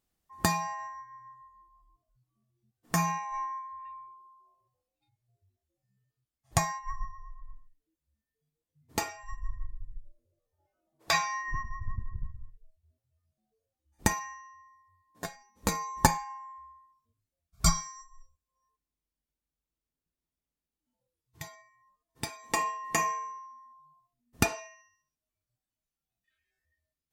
Hitting a metal spatula in various ways to create a couple of different sounds.